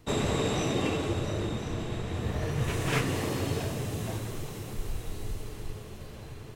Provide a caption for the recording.
A train stopping at a calm station, passing by the mic.
{"fr":"Arret d'un train","desc":"Un train arrive dans une gare calme.","tags":"train arret gare stop"}
by, bypass, passing, station, stopping, train